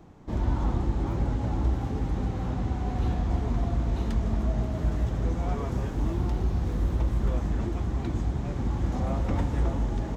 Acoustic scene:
subway